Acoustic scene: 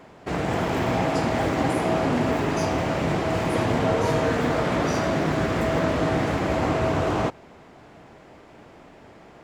subway station